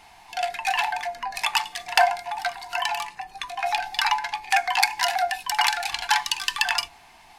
Bamboo Chimes, A
Audio of a set of bamboo chimes in a gift shop at the Jacksonville Zoo in Florida. I have removed a large amount of noise. The recorder was about 15cm away from the chimes.
An example of how you might credit is by putting this in the description/credits:
The sound was recorded using a "H1 Zoom recorder" on 22nd August 2017.
bamboo, chime, chimes, wood, wooden